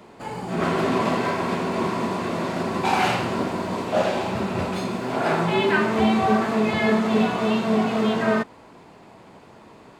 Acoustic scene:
cafe